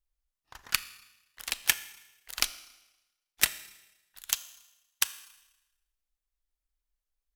Tokyo Marui Hi-Capa 5.1 Pistol Handling
(Plastic Slide & Grip)
Mag Insert - Slide Rack - Slide Rack Slow - Hammer Cock - Dry Fire
I'll be recording a more extensive collection with multiple variants of each action soon.